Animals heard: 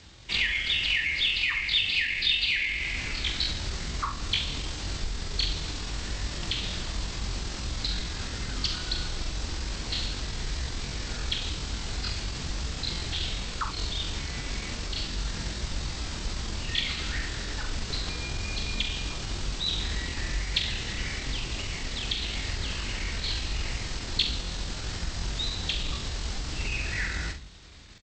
Black-capped Chickadee, Black-throated Green Warbler, Ovenbird, Red-eyed Vireo